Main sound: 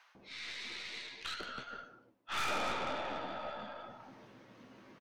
sigh